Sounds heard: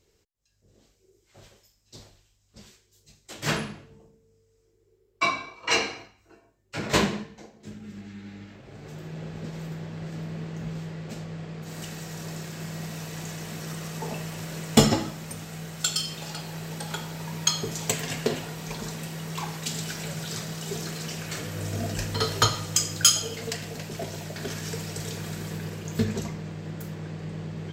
cutlery dishes, footsteps, microwave, running water